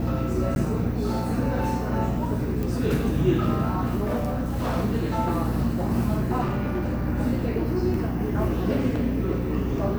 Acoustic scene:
cafe